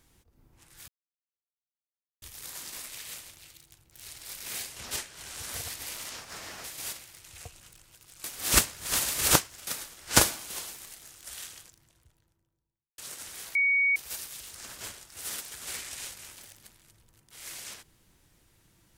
Me waving around a plastic bag.
bag, plastic, plastic-bag